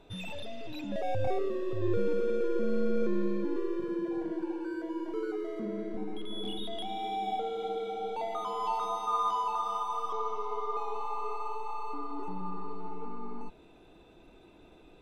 Experiment with the a Resynthesizer module for VCV Rack
digital, electronic, frequency-domain, glitch, noise, random, synthesis, synthesized, synthesizer